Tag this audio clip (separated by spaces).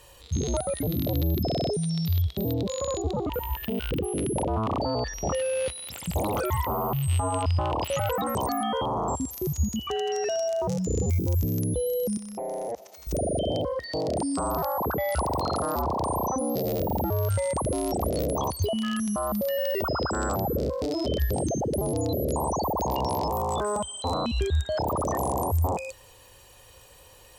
algorithmic-music chaotic computer-generated deterministic pure-data synthesis